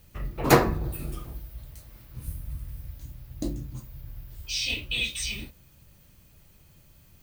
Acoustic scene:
elevator